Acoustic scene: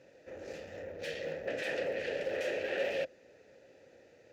elevator